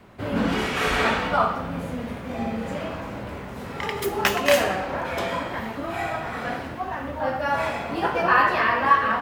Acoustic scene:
restaurant